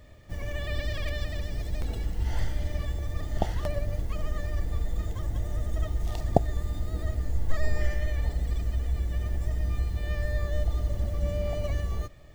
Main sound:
mosquito